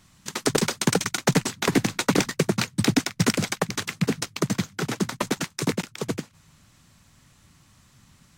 This is a digital mastered single horse galopp.
run, gallop, horse, Galopp